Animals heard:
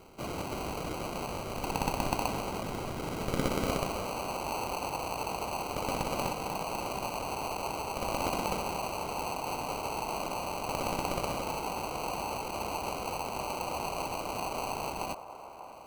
Black-throated Green Warbler, Downy Woodpecker